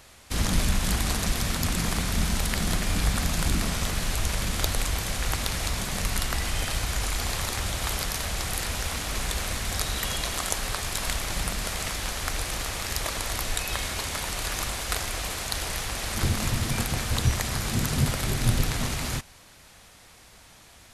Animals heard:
Wood Thrush